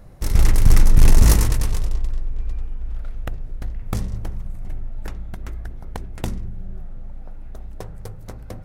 SonicSnap Dikra and Cristina02
Sonic snap from Barceloneta neighborhood recorded by the children of Mediterrània school.